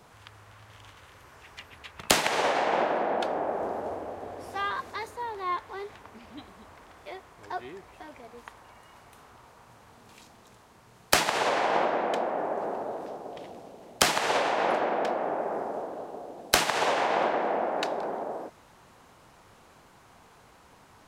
AR15 Outdoor Echo
Colt AR-15, .223 caliber rifle, fired outside. Recorded on a Cannon T4i. Some camera lens noise
M16, colt, echo, outdoors, outside, rifle, shooting, shot, weapon